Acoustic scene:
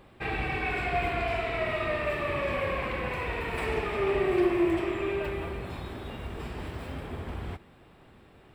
subway station